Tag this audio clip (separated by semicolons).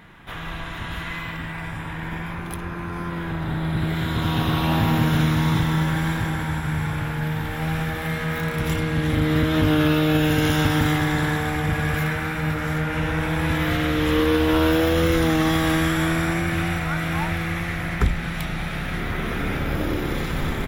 by; group; pass; snowmobiles